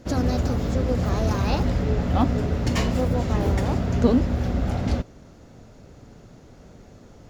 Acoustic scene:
restaurant